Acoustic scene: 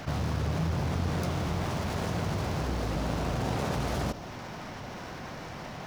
residential area